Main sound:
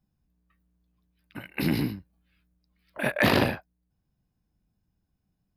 throat clearing